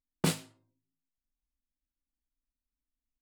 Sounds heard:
snare drum, drum, percussion, musical instrument, music